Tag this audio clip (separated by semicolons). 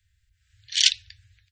Sticks; Table